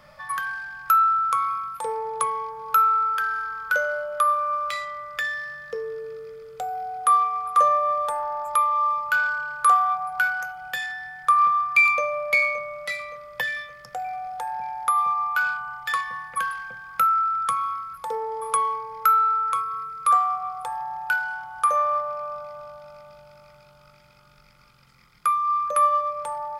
Ben Shewmaker - Music Box
Recording of a music box I own.
music, mechanical